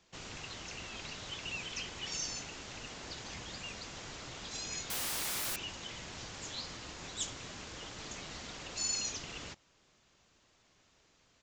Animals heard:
Gray-backed Camaroptera, Speckled Mousebird